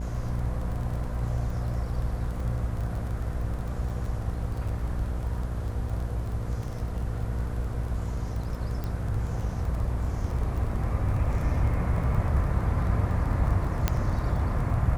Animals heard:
Yellow Warbler